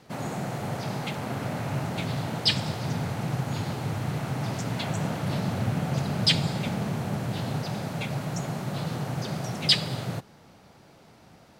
20101209.04.palm.orchard
Quiet ambiance with birds calling and ocean noise in far background. Recorded inside the palm orchard at San Pedro (Todos Santos, Baja California S, Mexico). Soundman OKM mics, Olympus Ls10 recorder
beach, nature, field-recording